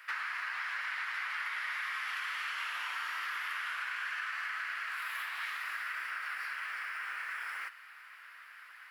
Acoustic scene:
street